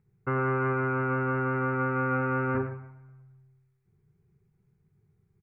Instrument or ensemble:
contrabass